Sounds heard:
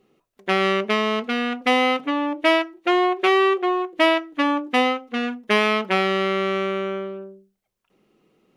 wind instrument and woodwind instrument, musical instrument, music